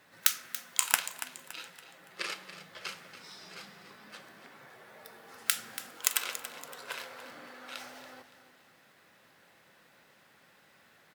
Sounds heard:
chewing and mastication